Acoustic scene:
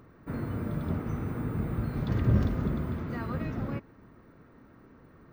car